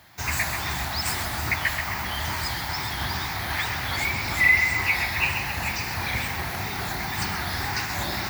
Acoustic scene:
park